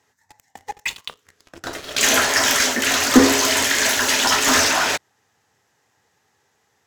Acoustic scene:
restroom